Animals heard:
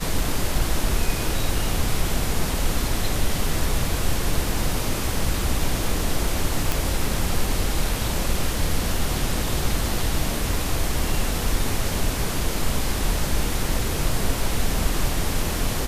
Hermit Thrush, Red Crossbill